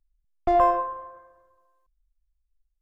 Confirm Button
videogame, confirm, button, checked, buttonsound, accept